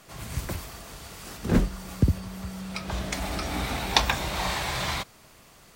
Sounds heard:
wardrobe drawer open close